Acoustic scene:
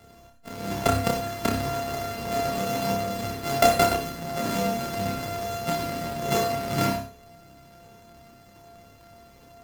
crowded indoor